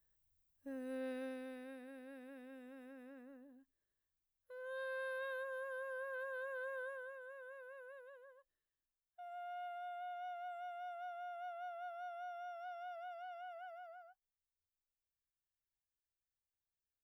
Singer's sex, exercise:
female, long tones